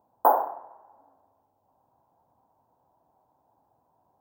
Clap at Two Church 2
Clapping in echoey spots to map the reverb. This means you can use it make your own convolution reverbs
spaces, room, convolution-reverb, impulse-response, bang, reflections, clap, reverb